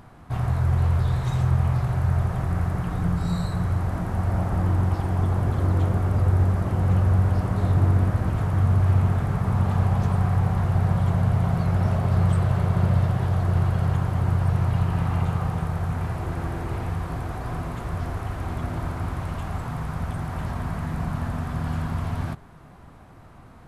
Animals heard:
Common Grackle